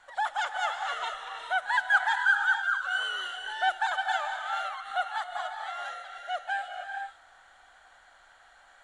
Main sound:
laughter